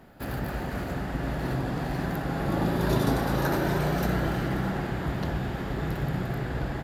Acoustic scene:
street